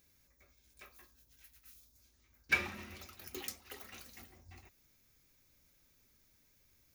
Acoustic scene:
kitchen